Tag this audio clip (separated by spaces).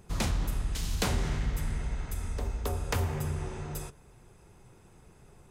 rhythmic percussion-loop drums loop cinematic-percussion